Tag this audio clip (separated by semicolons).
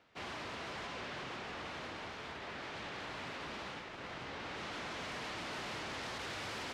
Radio-Static; Static